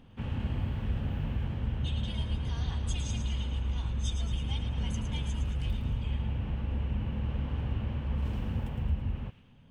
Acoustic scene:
car